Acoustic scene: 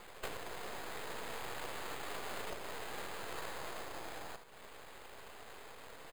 street